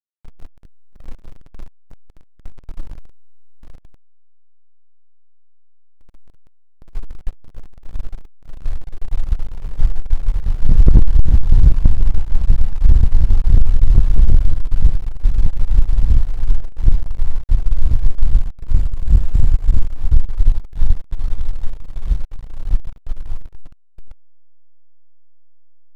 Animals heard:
Black-and-white Warbler, Ovenbird